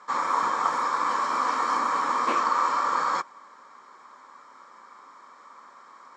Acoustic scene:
park